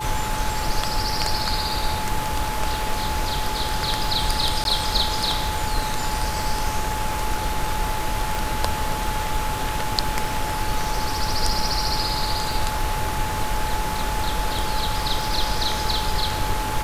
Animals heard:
Black-throated Blue Warbler, Blackburnian Warbler, Ovenbird, Pine Warbler